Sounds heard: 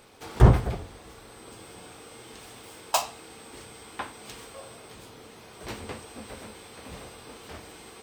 door open close, footsteps, light switch, vacuum cleaner